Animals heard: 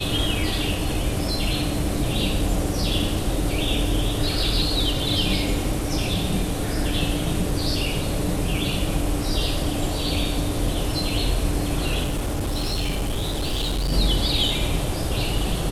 Red-eyed Vireo, Veery